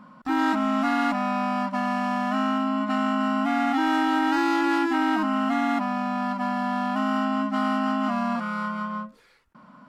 Gypsy 2 Mix
From a recording I'm demoing at the moment.2 clarinet parts mixed together. Part of a set.Recorded in Live with Snowball Mic.
group, melody, clarinet